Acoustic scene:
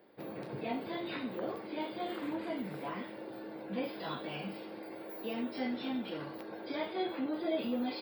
bus